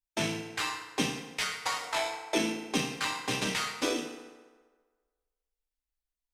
Sweet house piano